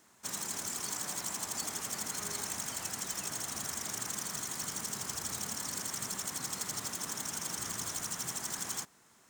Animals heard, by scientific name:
Omocestus viridulus